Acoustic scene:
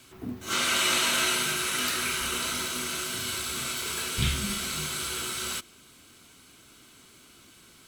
restroom